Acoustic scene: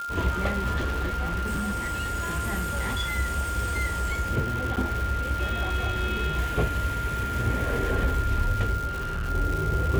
bus